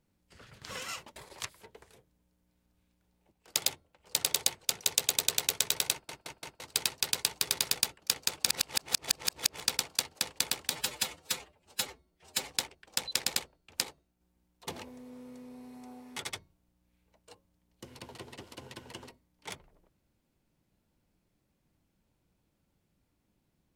By request - a daisywheel typewriter in various states of being. AKG condenser microphone M-Audio Delta AP
click, daisywheel, mechanical, motor, typewriter, typing